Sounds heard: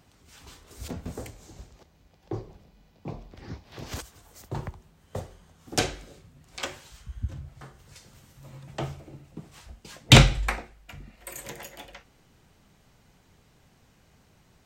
door open close, footsteps